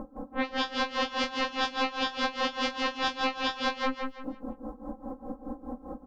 Warm Horn C4
An analog synth horn with a warm, friendly feel to it. This is the note C in the 4th octave. (Created with AudioSauna.)
brass, horn, synth, warm